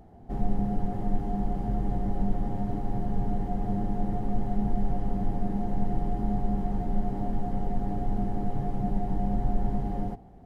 Noisy-Cooler mono
Field recording of a Cooler. Neumann KMi83 omni, Fostex FR2.